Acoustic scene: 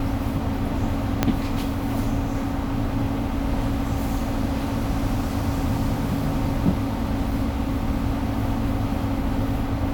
bus